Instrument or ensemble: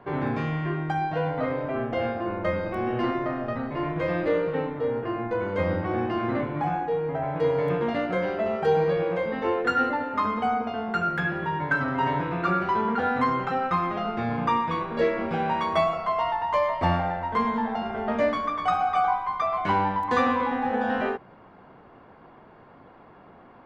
solo piano